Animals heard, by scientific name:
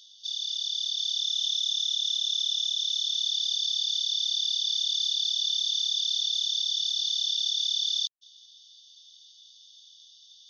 Oecanthus quadripunctatus